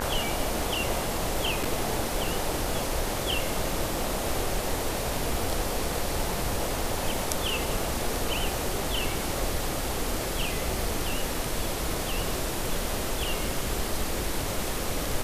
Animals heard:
American Robin